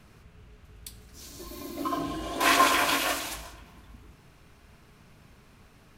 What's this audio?
flushing toilet
the sound of a motion-sensor toilet when it automatically flushes. recorded with SONY linear PCM recorder in a dormitory bathroom stall. recorder was held about two feet away from toilet.
aip09, bathroom, dormitory, water